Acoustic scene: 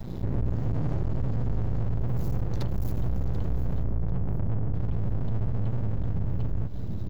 car